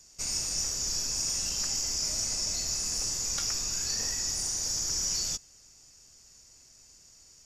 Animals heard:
Black-faced Cotinga, Buff-breasted Wren, unidentified bird